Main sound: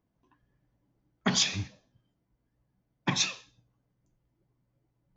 sneeze